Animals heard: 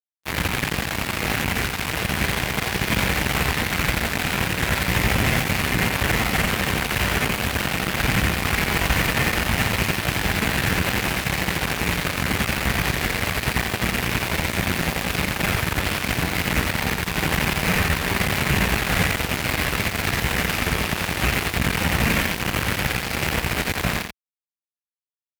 Rock Wren